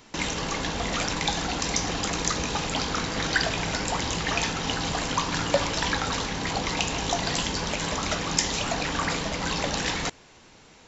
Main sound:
pump